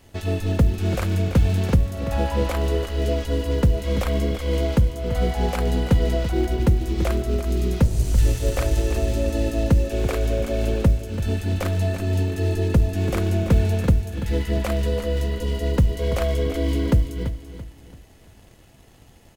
Future Chill Music
Genre: Future Chill
Been exploring different genres of music but it seems Future Chill is not my style.
background, future-chill, music